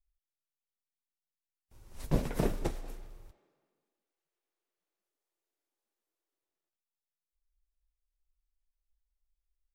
Crumpling to floor
This sound was used for an alien lizard collapsing to the floor